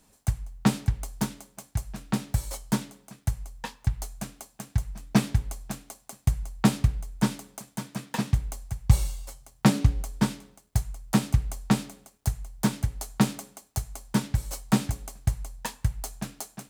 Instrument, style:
drum kit, funk